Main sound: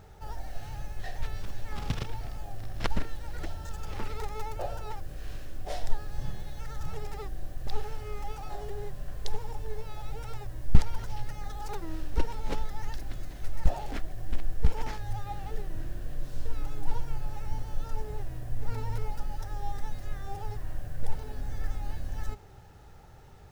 mosquito